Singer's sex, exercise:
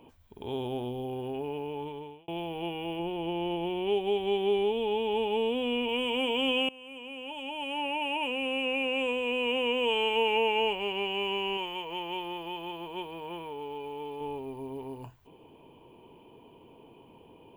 male, scales